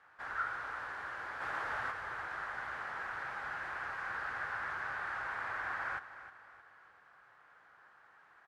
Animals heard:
American Crow